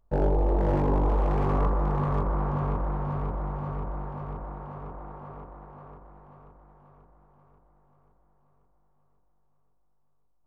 making a bass and putting some delay and reverb in fl studio :D
overwhelming, nightmare, sinister, terrifying, spectre, eerie, fear, haunted, macabre, phantom, creepy, spooky, echo, chill